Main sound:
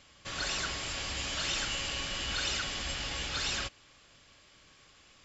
slide rail